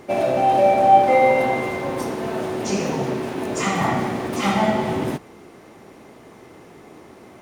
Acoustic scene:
subway station